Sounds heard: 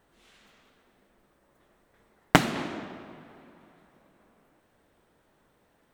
fireworks, explosion